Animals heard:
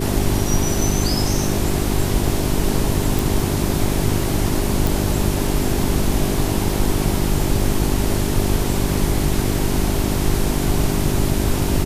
Black-throated Green Warbler